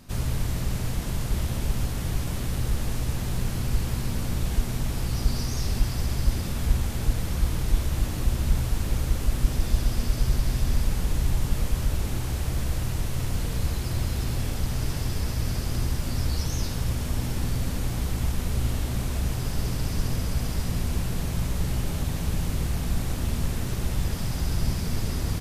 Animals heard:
Black-throated Green Warbler, Dark-eyed Junco, Magnolia Warbler, Yellow-rumped Warbler